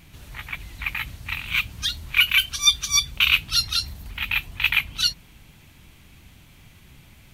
A sedge warbler I recorded with my iPhone SE at Störmthaler See near Leipzig.